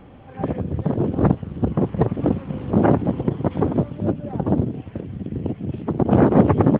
AUD-20140316-WA0001
I recorded this sound in Lloret de mar, a small town of Spain. It was a really windy day, I went to the beach to record the wind and the sea, because it was a bit stormy. You can also hear people, talking and laughing in the background. It was a really beautiful and sunny day!
breeze, laugh, sea, Spain, talk, voices, water, waves, wind